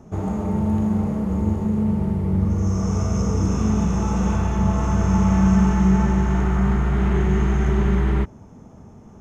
Dark Myst Angels Chill Mood Thriller Horror Scary Drone Atmo Cinematic Film Movie Surround